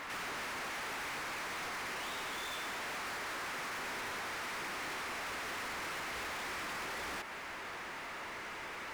A pleased audience during a concert.